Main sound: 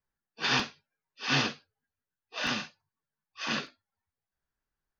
sniff